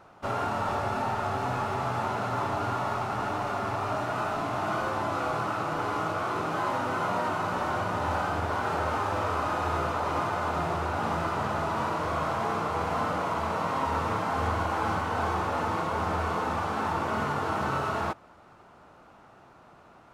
This sample is part of the "Space Machine" sample pack. 2 minutes of pure ambient deep space atmosphere. Space race car with an overheated but musical motor.
drone, experimental, space, soundscape